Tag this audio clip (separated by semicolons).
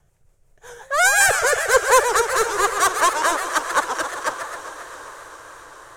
laughing; laughter; laugh; woman; female; giggle